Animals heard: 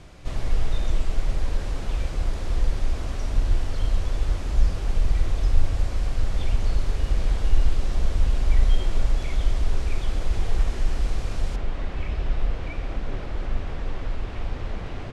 Gray Catbird